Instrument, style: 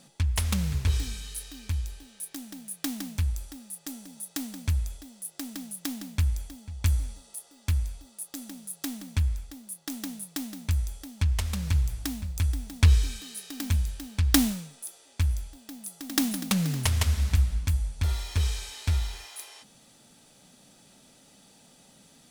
drum kit, jazz